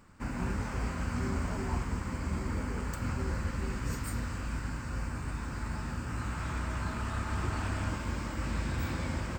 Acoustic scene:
residential area